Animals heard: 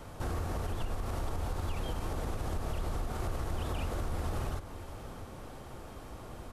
Red-eyed Vireo